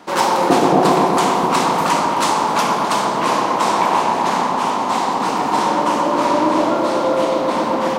20151207 two.horse.carriages
Two horse drawn carriages passing from left to right, distant street noise in background. Soundman OKM into PCM M10 recorder
binaural, city, field-recording, horse, south-Spain